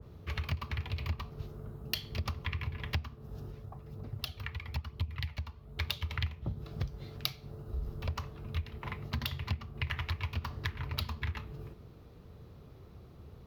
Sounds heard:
keyboard typing, light switch